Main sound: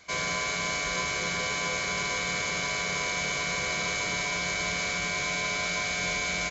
pump